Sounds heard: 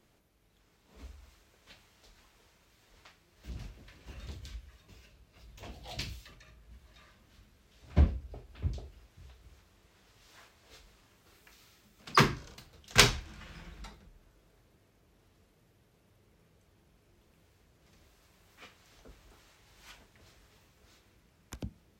footsteps, wardrobe drawer open close, window open close